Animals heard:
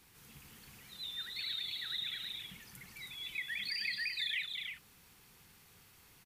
White-browed Robin-Chat